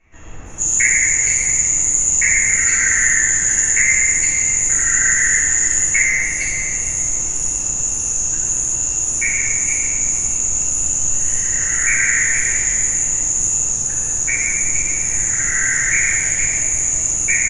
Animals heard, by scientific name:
Pithecopus azureus